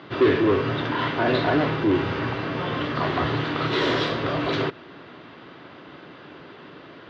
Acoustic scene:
restaurant